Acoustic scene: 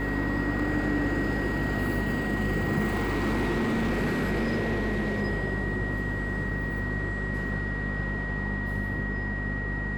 street